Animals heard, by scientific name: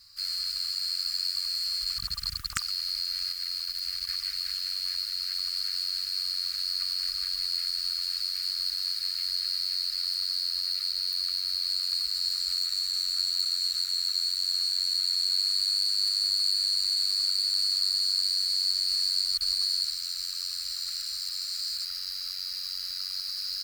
Pteronemobius lineolatus